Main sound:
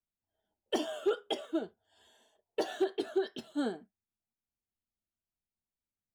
cough